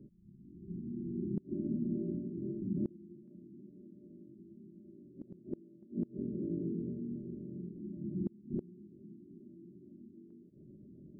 Spring Drum (3)
slow shake of spring drum
drumhead, spring